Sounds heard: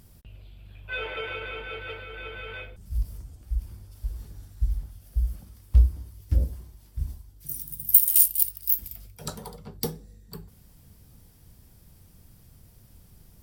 bell ringing, door open close, footsteps, keychain